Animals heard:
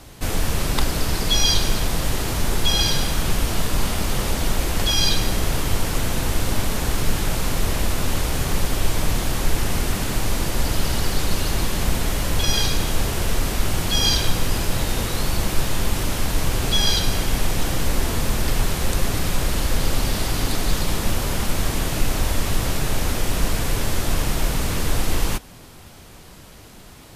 Blue Jay, Chestnut-sided Warbler, Eastern Wood pewee